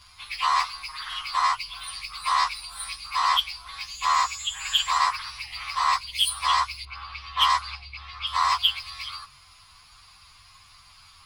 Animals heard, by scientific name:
Dendropsophus minutus, Elachistocleis matogrosso, Leptodactylus podicipinus, Phyllomedusa sauvagii, Pithecopus azureus, Scinax fuscovarius